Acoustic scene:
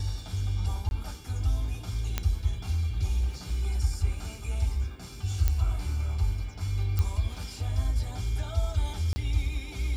car